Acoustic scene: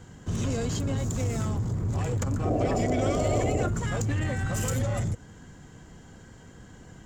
car